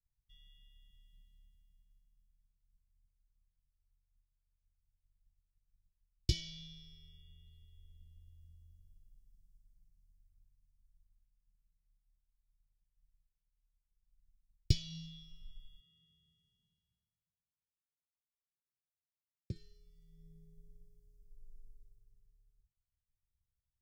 Metallic tray hits 2
Hitting another metallic tray several times. A more sturdy/dry sound with less hang time. The sound is reminiscent of a thick bell or gong.
Mic: Schoeps C-MIT 5
gongs, clangs, dry, metallic